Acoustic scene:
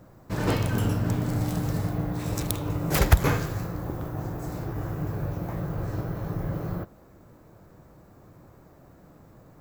elevator